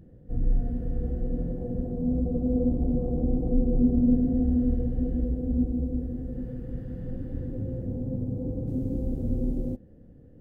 Shadow Maker-Closet
Hours of hiding in the Closet without knowing that you're not alone...
What you hear is the sound of an old mystic Engine, or something else, i don´t know. it haunts this old house for almost ten years. Will you discover the truth of tze old Stairs leading up on the next floor? I made it with Audacity. Use it if you want, you don´t have to ask me to. But i would be nice if you tell me, That you used it in something.